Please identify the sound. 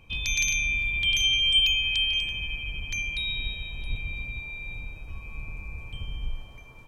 Wind Chimes 2 1 17 Lincoln Ne 25 degrees
The sounds of my lesser wind chimes as a northern front blew through on February, 2, 2017. Temperature 20-degrees Fahrenheit.
chimes, Lincoln-Nebraska, Nebraska, tubular-bells, wind, wind-chimes